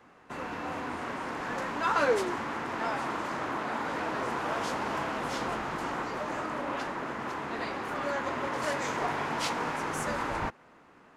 The entrance / smoking area of a British nightclub midway through the night on a quiet Friday. The club overlooks a main road.